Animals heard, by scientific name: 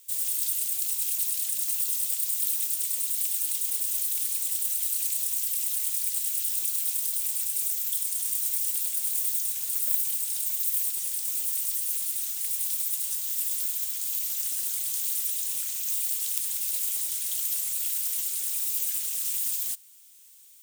Phaneroptera nana